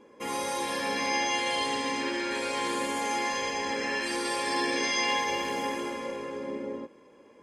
A luscious pad/atmosphere perfect for use in soundtrack/scoring, chillwave, liquid funk, dnb, house/progressive, breakbeats, trance, rnb, indie, synthpop, electro, ambient, IDM, downtempo etc.
expansive, dreamy, effects, evolving, progressive, long, ambience, pad, wide, morphing, reverb, liquid, 130, atmosphere, 130-bpm, luscious, soundscape, melodic, house